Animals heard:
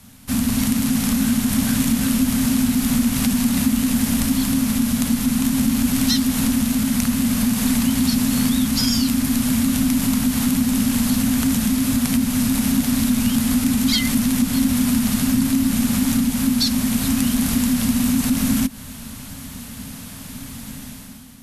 Hawaii Amakihi, Hawaiian Hawk, House Finch